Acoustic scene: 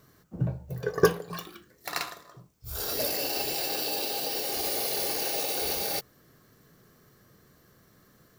restroom